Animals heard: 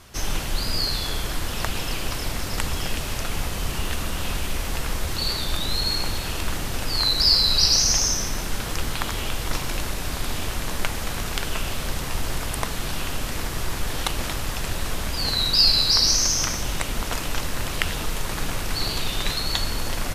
Black-throated Blue Warbler, Eastern Wood pewee, Ovenbird, Red-eyed Vireo